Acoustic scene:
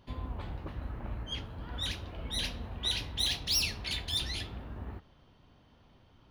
residential area